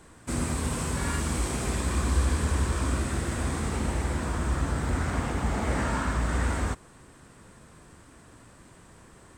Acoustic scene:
street